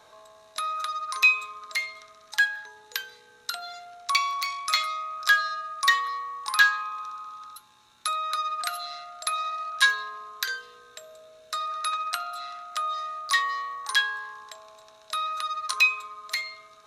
HAPPY BIRTHDAY MUSIC BOX
A hand-cranked music box mechanism extracted from the base of a tin of 'Birthday Biscuits'.
Musical-box, Hand-crank, Wind-up-and-play, Music-box